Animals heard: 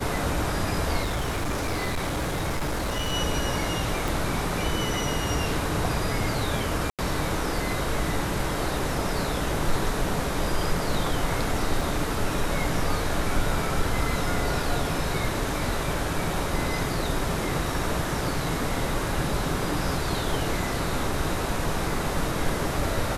Rufous-collared Sparrow, Yellow-headed Caracara